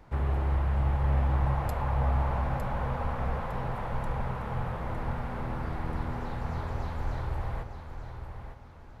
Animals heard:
Ovenbird